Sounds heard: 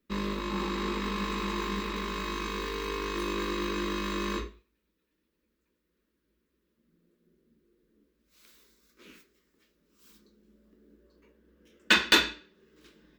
coffee machine, cutlery dishes